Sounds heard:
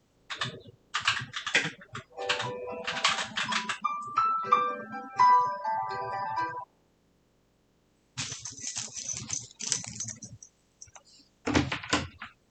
door open close, keyboard typing, keychain, phone ringing